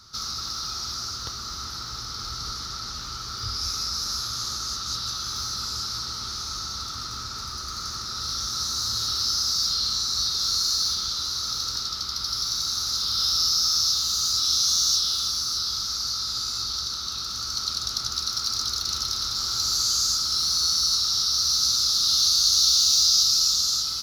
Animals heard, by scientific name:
Magicicada septendecim